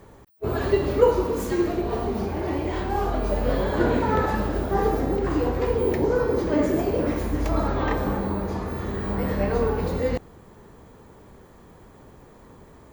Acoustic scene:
cafe